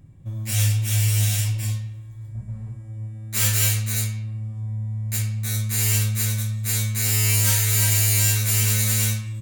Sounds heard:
domestic sounds and home sounds